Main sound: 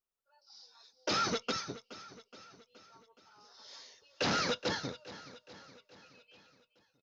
cough